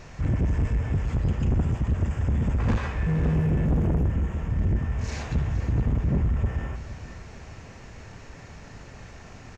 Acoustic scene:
residential area